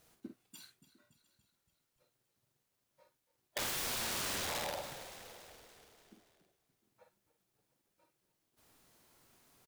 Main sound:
sigh